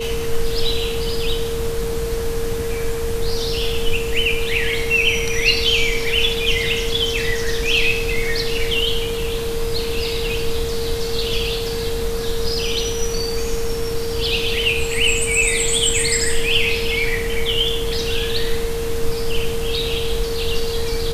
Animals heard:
Black-and-white Warbler, Black-throated Green Warbler, Ovenbird, Red-eyed Vireo, Rose-breasted Grosbeak